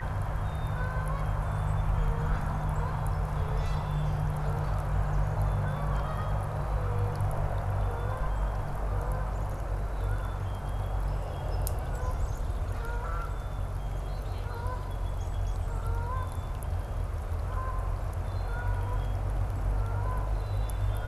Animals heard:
Black-capped Chickadee, Canada Goose, Song Sparrow, unidentified bird